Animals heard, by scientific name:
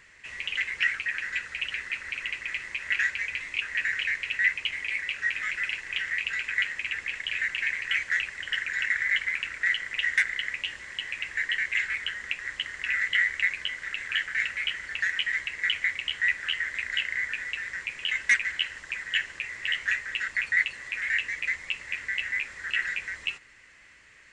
Boana bischoffi, Sphaenorhynchus surdus